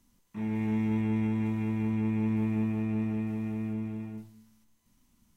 A real cello playing the note, A2 (2nd octave on a keyboard). Tenth note in a chromatic C scale. All notes in the scale are available in this pack. Notes, played by a real cello, can be used in editing software to make your own music.